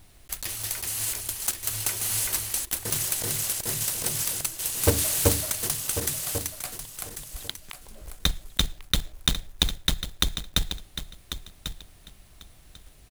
Here soundscapes created by students of La Poterie school.
france, lapoterie, soundscape, rennes